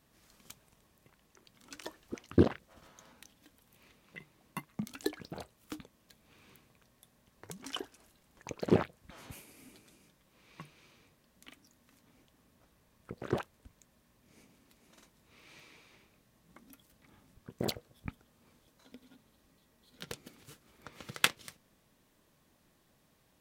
Water, Drinking, Swallow